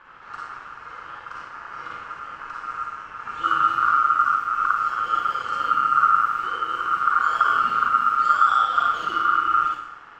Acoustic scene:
residential area